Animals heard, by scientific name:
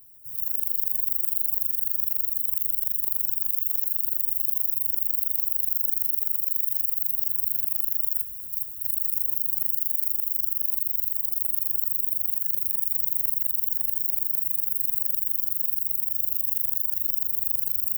Bicolorana bicolor